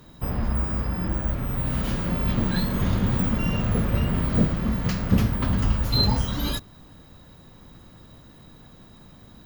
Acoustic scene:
bus